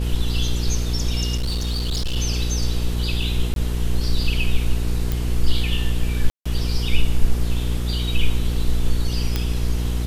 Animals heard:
Hermit Thrush, Indigo Bunting, Red-eyed Vireo